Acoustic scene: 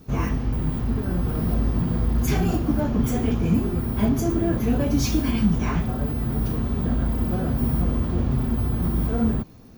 bus